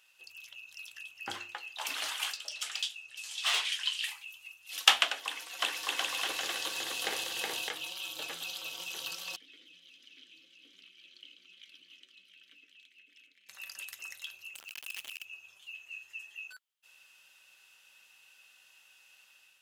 Recorded in Bangkok, Chiang Mai, KaPhangan, Thathon, Mae Salong ... with a microphone on minidisc
machines, street, temples, thailand